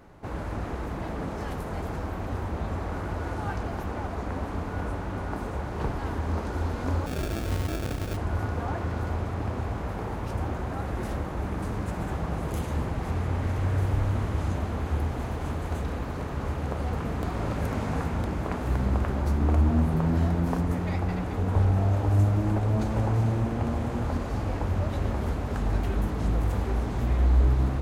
Moscow, summer. Traffic on Prospect Mira, near subway entrance, pedestrians entering subway station. Mic facing subway entrance.
Nevaton MK47 and Sound Devices 744t.